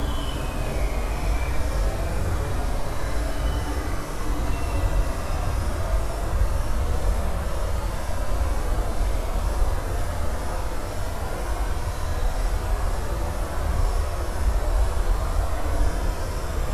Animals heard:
American Robin, Song Sparrow